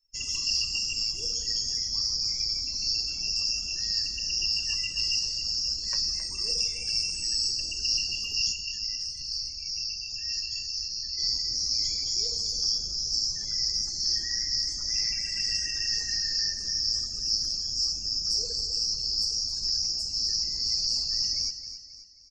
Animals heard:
Amazonian Motmot, Black-faced Antthrush, Hauxwell's Thrush